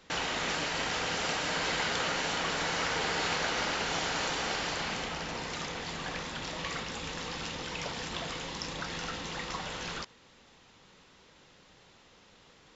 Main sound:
pump